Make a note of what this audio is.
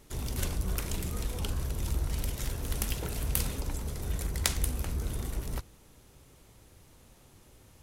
wood burning in a fire in Goiânia, Brazil